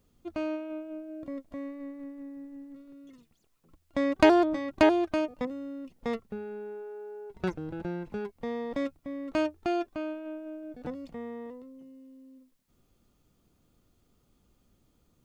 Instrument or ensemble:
acoustic guitar